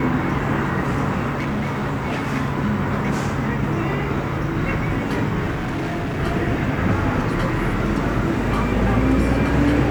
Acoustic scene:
street